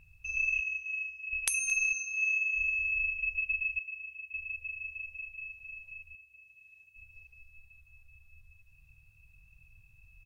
2 specific ting sha's different pitches, mulitple sample takes,all